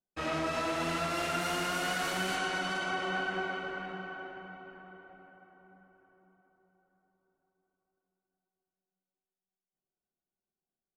Entirely made with a synth and post-processing fx.
cinematic, dramatic, film, increasing, sfx, suspense